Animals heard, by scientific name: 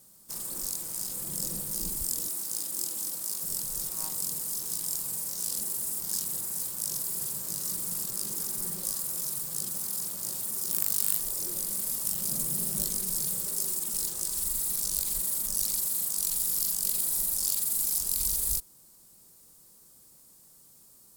Stauroderus scalaris